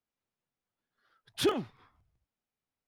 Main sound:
sneeze